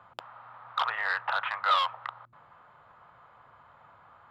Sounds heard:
male speech and man speaking, speech, human voice